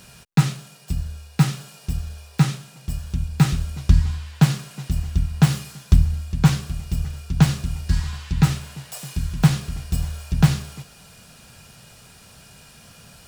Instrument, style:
drum kit, rock